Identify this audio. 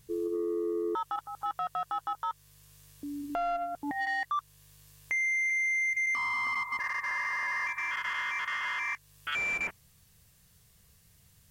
Fake dial-up modem sound (Tape recorded)
This is a **fake** dial-up modem sound. Rendered in SunVox.
communications, tape, cable, modem, telephony, telephone, tone, dtmf, dialing, signal, busy, vintage, phone, recording, dial